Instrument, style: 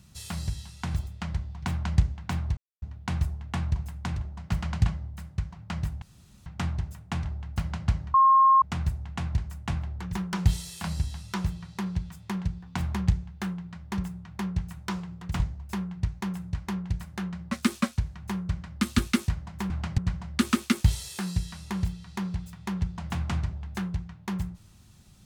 drum kit, jazz